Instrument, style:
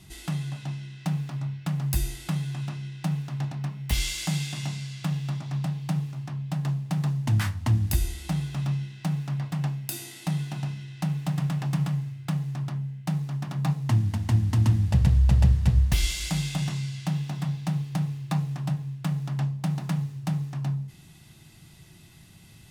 drum kit, jazz